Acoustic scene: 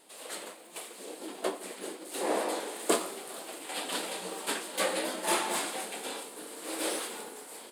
kitchen